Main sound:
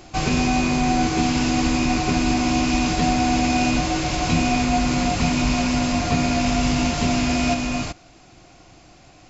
slide rail